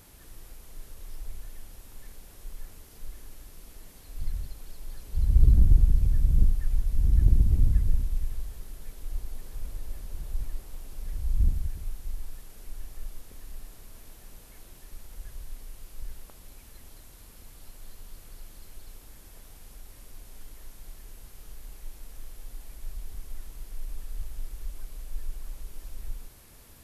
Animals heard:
Hawaii Amakihi